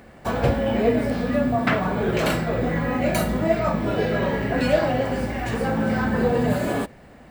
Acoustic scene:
cafe